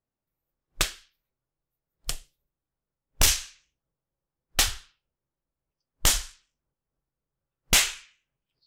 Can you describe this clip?
A whipping / spanking like sound.
Recorded with a Blue Yeti microphone.